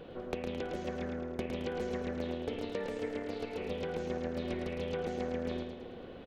globe run synth
synth like u running the globe
loop, electro, synth, waldorf, electronic, arpeggio